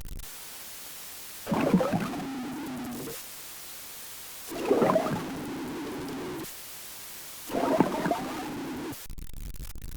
Underwater Movement
These are some hydrophone recordings I made for a game-jam project.
ambience, field-recording, ocean, one-shot, underwater, water